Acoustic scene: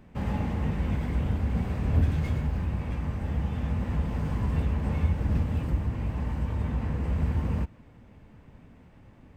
bus